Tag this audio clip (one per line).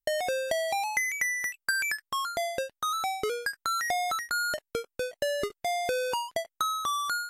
android
beep
beeping
computer
data
droid
electronics
high-tech
information
robotic
sci-fi
tech
technology